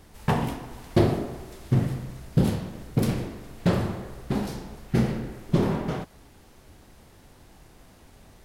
Door opening stairs walking
A quiet staircase between two floors in an old house in Berlin. A woman opens a old wodden door on the upper floor, then closes it and walks downwards. She passes the microphone from right to left and walks three floors down.
old, creaky, footsteps, door, field-recording, squeak, wooden, berlin, germany, opening, stairs, walk, close, squeaking, wood, down, creak, open, german, steps, walking, squeaky, feet, closing, floor, woman, stair, stereo, house, staircase